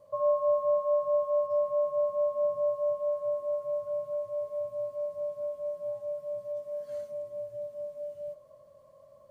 This is a chalice that I ran into in the River Side Hilton in New Orleans. I recorded it into my iPhone and cleaned it up in Pro Tools with iZotope 5.